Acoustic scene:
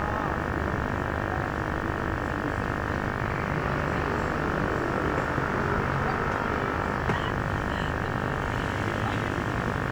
street